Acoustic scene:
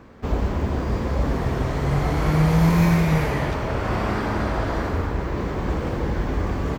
street